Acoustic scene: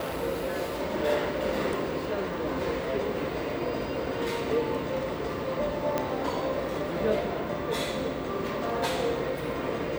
restaurant